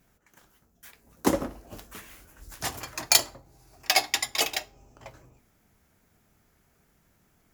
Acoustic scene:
kitchen